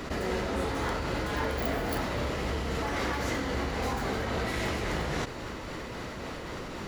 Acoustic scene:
restaurant